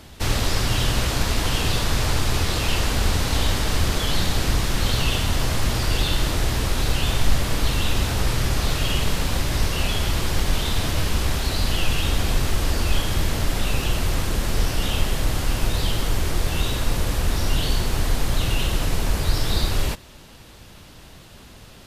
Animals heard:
Red-eyed Vireo